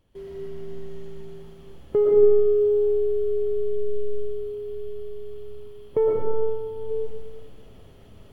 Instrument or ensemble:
electric guitar